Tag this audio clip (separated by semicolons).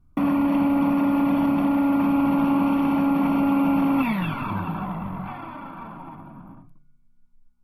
Astbury; Factory; Machine; Machinery; machine-shutdown; Mechanical; power-down; Sci-Fi; shutdown; Strange; Synthetic; turnoff